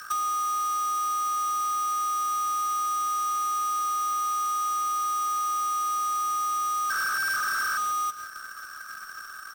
SDR 2014-09-04 127KHz periodic Bleepedibloops
This is one of multiple samples I have recorded from short wave radio, and should, if I uploaded them properly be located in a pack of more radio samples.
How the name is built up:
SDR %YYYY-MM-DD%_%FREQUENCY% %DESCRIPTION% (unfortunately I didn't get to put in the decimals of the frequency when I exported the samples T_T)
I love you if you give me some credit, but it's not a must.
SDR, radio